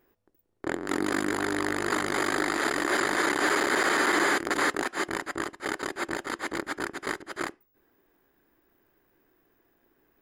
Broken TV - Track 1(10)
Some noises from my broken TV set.
noise, tv, tv-snow